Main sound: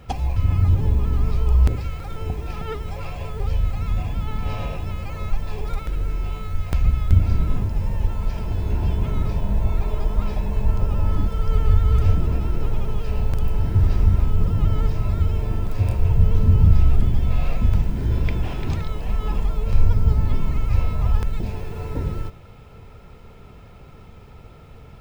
mosquito